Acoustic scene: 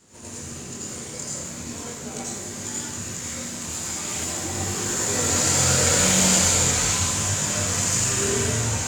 residential area